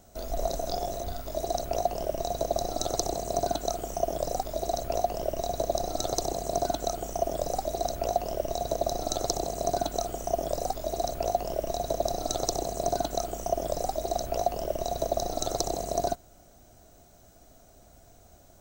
Boiling Liquid
boiling, bubbling, cooking, environmental-sounds-research, gurgling, liquid